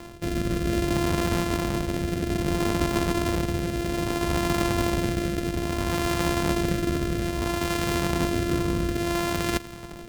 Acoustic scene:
subway